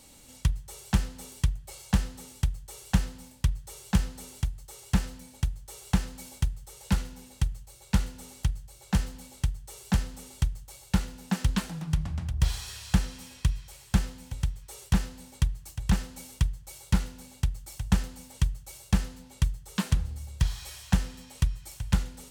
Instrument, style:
drum kit, dance